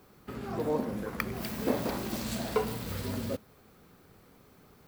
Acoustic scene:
restaurant